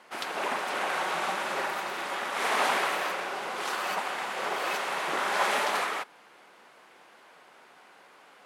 Recorded at Gandía`s beach, Valencia, Spain. Calm waves, and subtle sounds of people walking along the shore.